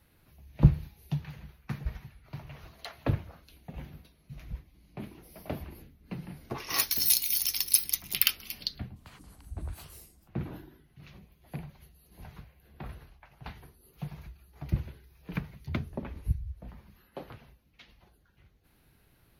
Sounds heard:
footsteps, keychain